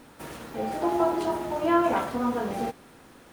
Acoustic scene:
crowded indoor